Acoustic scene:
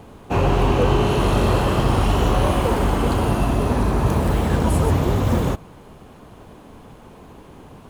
street